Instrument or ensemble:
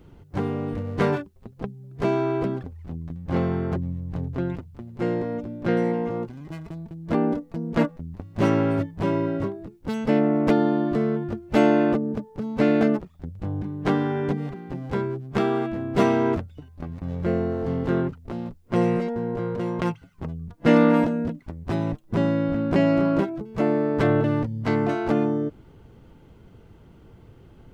acoustic guitar